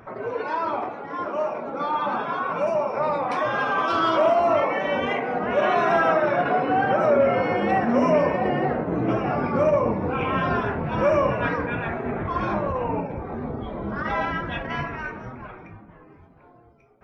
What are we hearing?
original "La Plaga Theater Ensamble" recording slightly processed
recording, voices